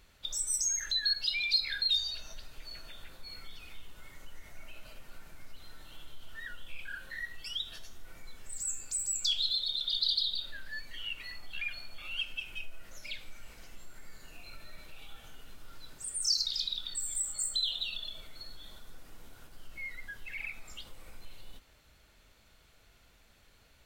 Birds chirping in spring season audio effects realized with Tascam DR-40X